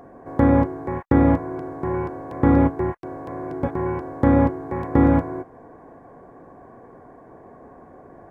Sounds like Mujuice's piano.
edited, piano, processed, sampling